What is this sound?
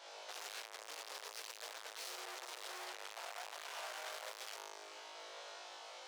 at the bus station
getting around Berlin on local transport
berlin, germany, public-transport, publictransport, tram, traveling, trip